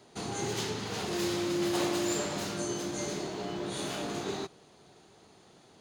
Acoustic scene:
restaurant